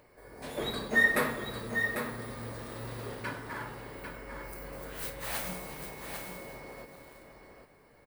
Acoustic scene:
elevator